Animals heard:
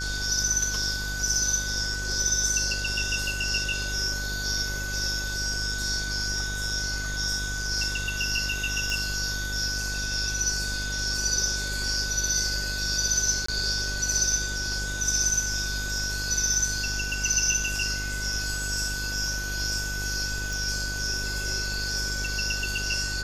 Hauxwell's Thrush, Little Tinamou